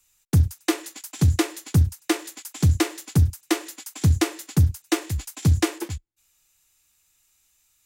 170 bpm dnb beat tuned E. Not very fat or bright in itself, but you can slice & process it further, 'cause i think it has funky roll ; ).
i've made & edited this break from various elementary components, tried to reach funky feel in ableton live. processed it with slight compression,tape saturation & some small focusrite reverb. Thanks for checkin' it out !
170BPM, ableton, beat, break, breakbeat, dnb, drum, drums, E, ethno, funky, groovy, jungle, loop, oldschool, roller, stepper, tribal, tuned